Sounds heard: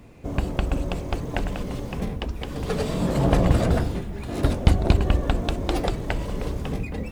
sliding door, door, domestic sounds and home sounds